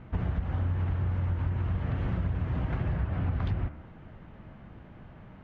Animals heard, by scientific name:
Neotibicen lyricen